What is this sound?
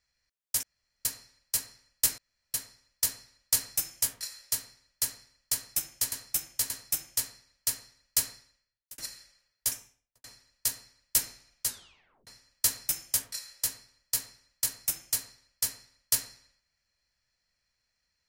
Hi-Hat Metallic Rhytm Techno
Hi-hat metallic rhythm techno...
glitch, glitching, glitchy, groove, hi-hat, house, iron, loop, metal, metallic, percussion, percussive, reverse, reversed, rhythm, techno